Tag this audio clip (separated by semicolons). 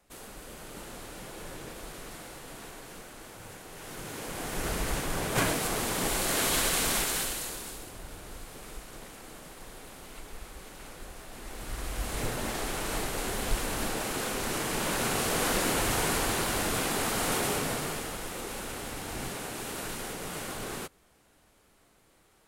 walking; sea-shore; breaking-waves; ocean; black-sand; coast; rocky-beach; waves; shore; surf; wave; beach; seaside; sea